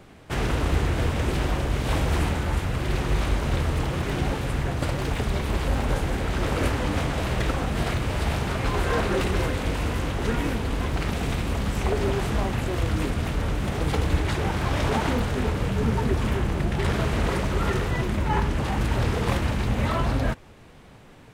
ambience, St Petersburg, bank of Neva, Peter and Paul fortress, small crowd, water lapping
ambience, field-recording, St-Peterburg